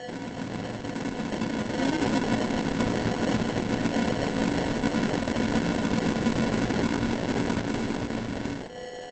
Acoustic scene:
street